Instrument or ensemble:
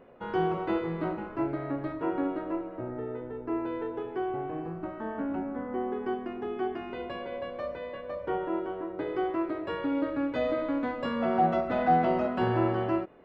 solo piano